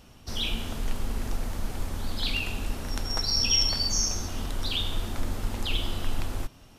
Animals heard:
Black-throated Green Warbler, Red-eyed Vireo